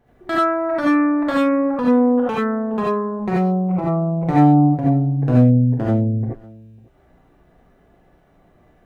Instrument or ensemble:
electric guitar